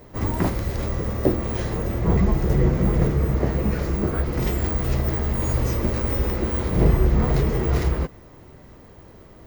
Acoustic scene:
bus